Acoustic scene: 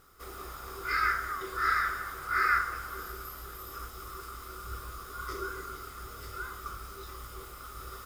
residential area